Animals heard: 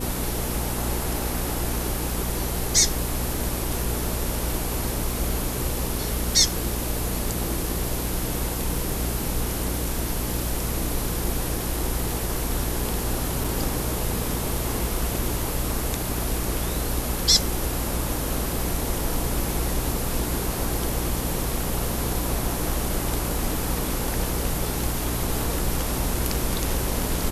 Hawaii Amakihi